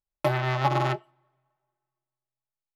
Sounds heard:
musical instrument, music